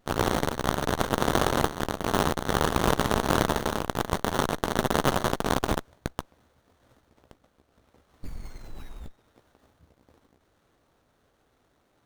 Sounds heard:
fireworks, explosion